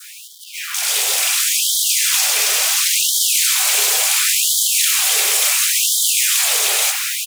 turning on tub
intermediate, class